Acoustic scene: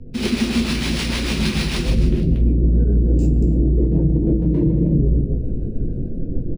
kitchen